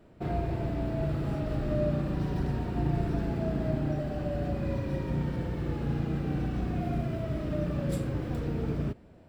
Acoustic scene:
subway